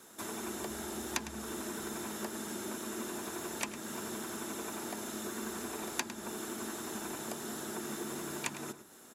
cassette deck tape turn
cassette, tape